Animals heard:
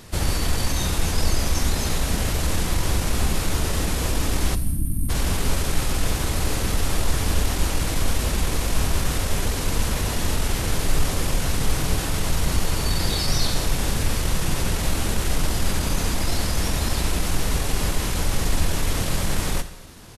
Black-and-white Warbler, Black-throated Green Warbler, Brown Creeper, Magnolia Warbler